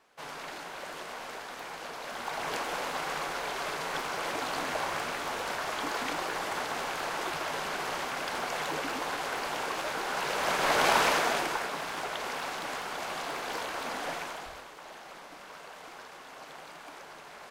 Lithia Creek 05
Running water in Lithia Creek, running through Ashland, OR, USA. Recorded August 1, 2008 using a Sony PCM-D50 hand-held recorder with built-in microphones. Nice range of natural water noise.
ambient, built-in-mic, field-recording, microphone, PCM-D50, running-water, Sony, splash, trickle, urban, water, wikiGong